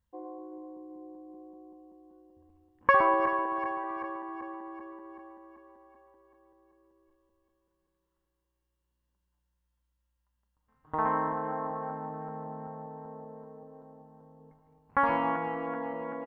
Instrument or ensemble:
electric guitar